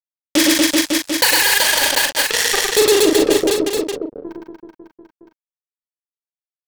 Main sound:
laughter